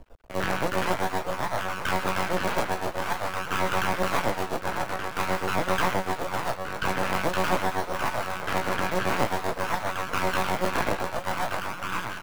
acid riff
abl3, acid, tb303